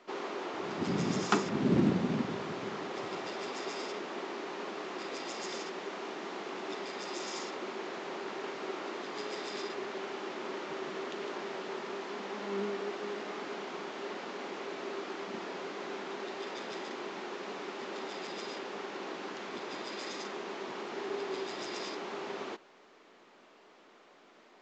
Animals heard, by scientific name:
Chorthippus dorsatus